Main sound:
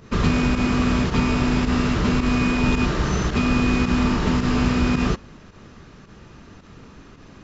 slide rail